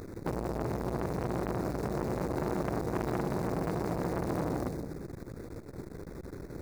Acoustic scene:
subway